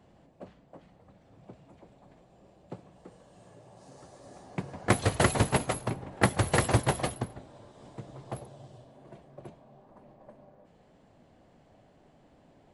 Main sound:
train